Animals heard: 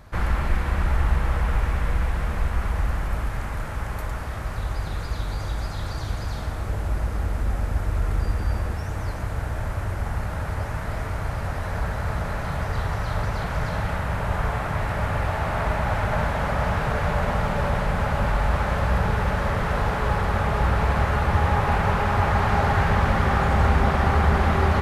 Brown-headed Cowbird, Ovenbird